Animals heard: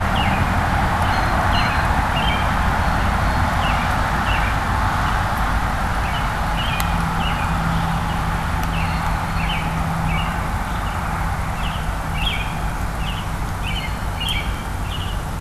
American Robin, Blue Jay